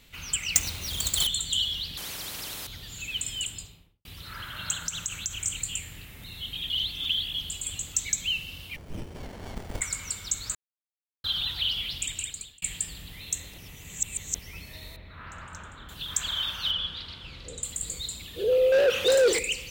Linnunlaulu, lintuja metsässä, kevät / Birdsong, birds in the forest in the spring, robin ticking, wood pigeon hooting, other birds in the bg
Lintuja havumetsässä, punarinta tiksuttaa, sepelkyyhky huhuilee. Taustalla muita lintuja.
Paikka/Place: Suomi / Finland / Lohja, Karkali
Aika/Date: 08.05.2002
Bird, Birds, Field-Recording, Finland, Finnish-Broadcasting-Company, Forest, Linnunlaulu, Linnut, Lintu, Luonto, Nature, Soundfx, Spring, Suomi, Tehosteet, Wood-pigeon, Yle, Yleisradio